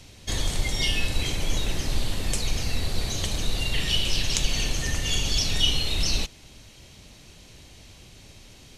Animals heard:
Iiwi, Warbling White-eye